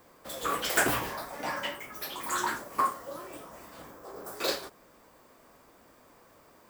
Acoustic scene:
restroom